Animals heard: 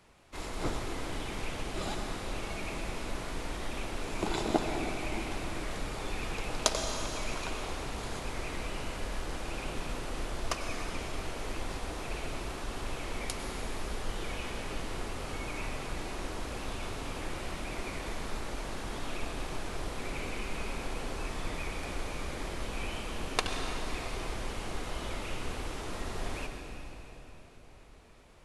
Red-eyed Vireo